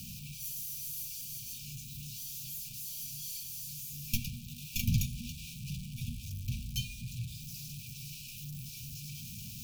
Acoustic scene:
kitchen